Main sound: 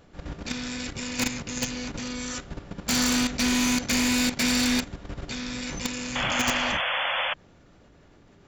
slide rail